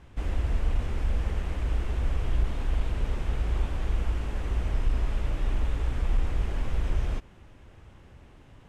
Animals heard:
Black-throated Green Warbler, Yellow-rumped Warbler